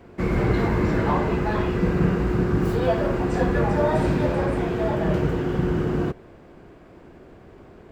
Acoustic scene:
subway